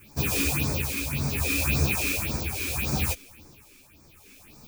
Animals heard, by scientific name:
Oecanthus pellucens